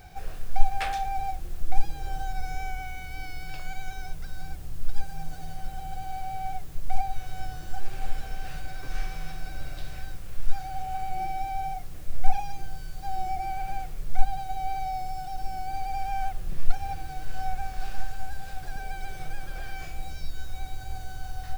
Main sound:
mosquito